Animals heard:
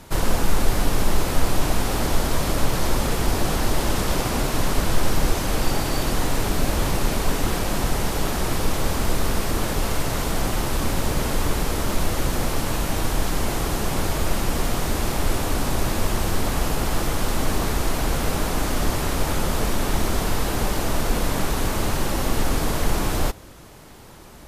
Black-throated Green Warbler